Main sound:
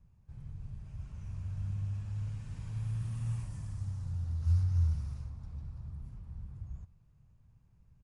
truck